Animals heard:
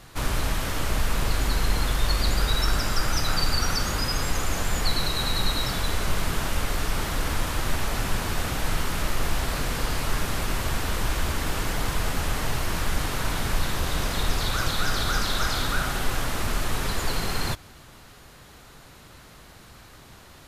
American Crow, Ovenbird, Winter Wren